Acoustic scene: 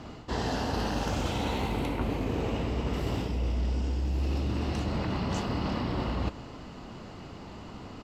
street